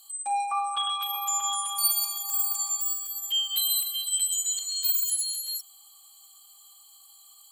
I found in this VSTi, if you change the program while a note is still playing it triggers a lot of interesting glitches.
arpeggio, glitch, error